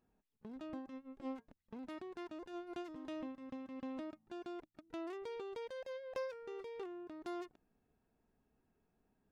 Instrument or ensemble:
acoustic guitar